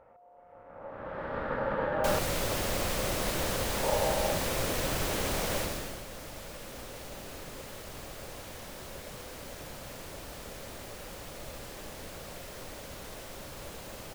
Processed versions of female voice sounds from "phone" sample pack mangled beyond recognition. Processed in Cool Edit, voyetra record producer and advanced audio editor. Lost track of steps in mangle process.
extreme, female, processed, voice